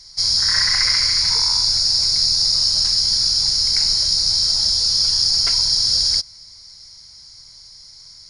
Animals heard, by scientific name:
Boana albopunctata